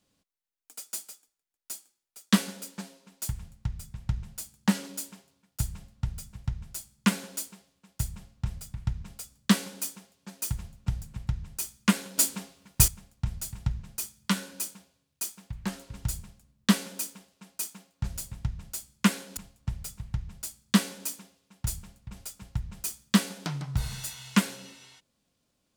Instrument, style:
drum kit, hiphop